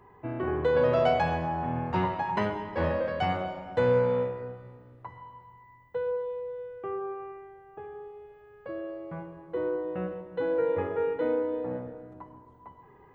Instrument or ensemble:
solo piano